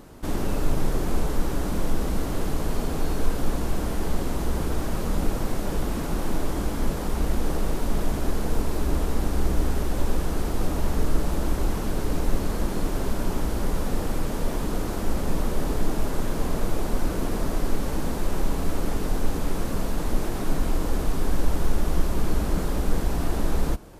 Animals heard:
Black-throated Green Warbler